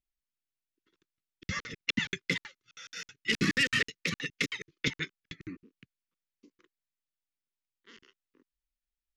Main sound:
cough